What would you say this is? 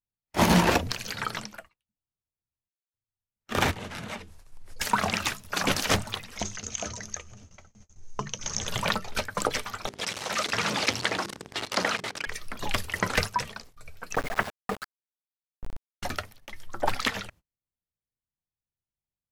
plastic gas container full heavy pickup scrape and slosh dry room2 busier sloshes
container, dry, full, gas, heavy, pickup, plastic, room, scrape, slosh